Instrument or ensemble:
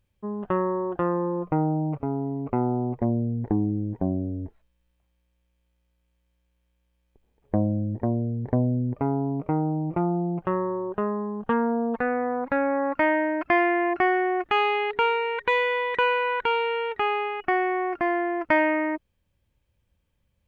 electric guitar